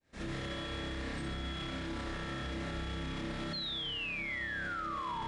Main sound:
slide rail